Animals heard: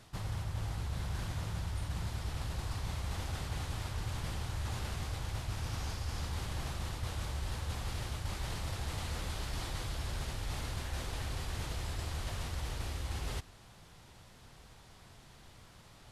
Chestnut-sided Warbler